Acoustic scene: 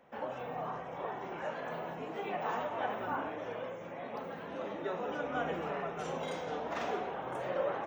cafe